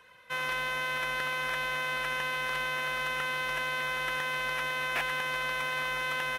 Electromagnetic noise of an old personal computer starting up.
Recorded with a Centrance MixerFace R4R and Micbooster Electro Pickup, in April 2022.
boot, device, effect, electric, electromagnetic, electronic, electro-pickup, experiment, field-recording, fx, interference, machine, noise, noises, PC, sound, sounds, soundscape, start-up